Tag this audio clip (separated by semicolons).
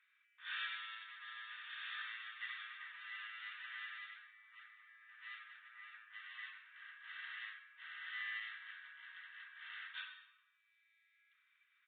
Repeating; electric; engine; metal; metallic; motor; processing; shaver; tank